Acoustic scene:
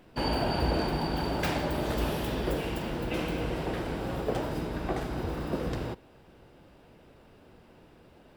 subway station